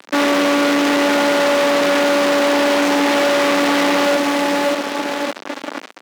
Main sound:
fan